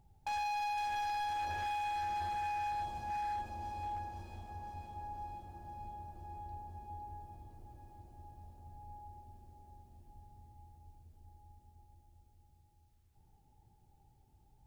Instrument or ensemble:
grand piano